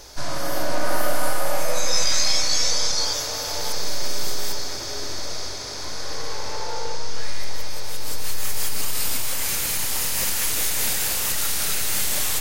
abused sphere
Soundscape created with Yuroun's Sphere enemble, in Reaktor, using his Abused piano sample map.
Ambient, Drone, Horror, Synth